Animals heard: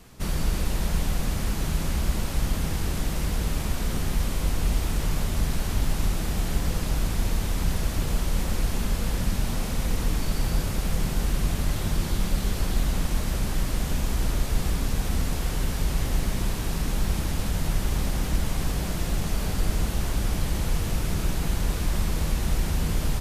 Black-throated Green Warbler, Ovenbird